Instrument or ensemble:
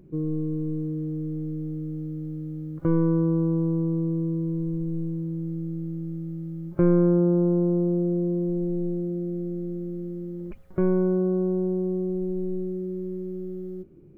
electric guitar